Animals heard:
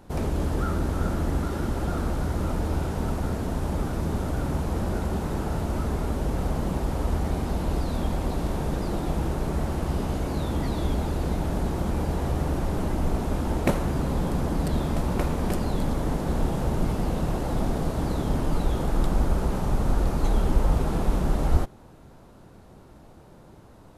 American Crow, Red-winged Blackbird